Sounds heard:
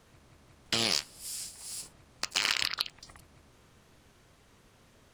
fart